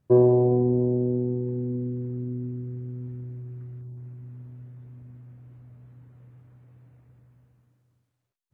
single string plucked medium-loud with finger, allowed to decay. this is string 7 of 23, pitch B2 (124 Hz).
acoustic, flickr, guzheng, kayageum, kayagum, koto, pluck, string, zheng, zither